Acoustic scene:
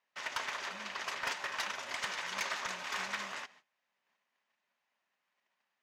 kitchen